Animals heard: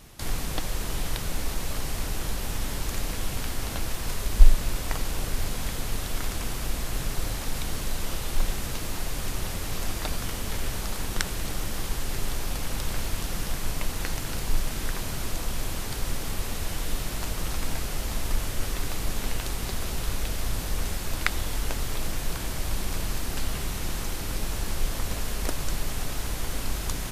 Black-throated Green Warbler